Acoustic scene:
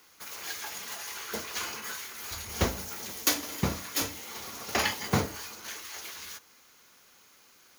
kitchen